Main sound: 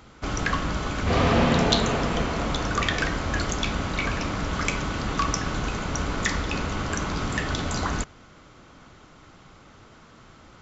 pump